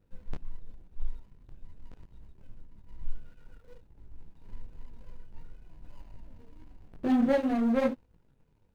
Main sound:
mosquito